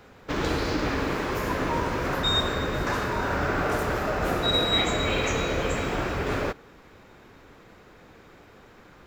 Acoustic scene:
subway station